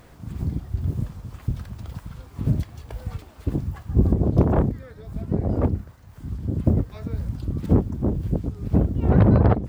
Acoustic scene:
park